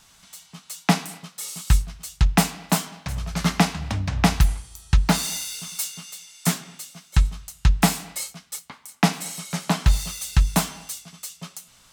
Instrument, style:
drum kit, rock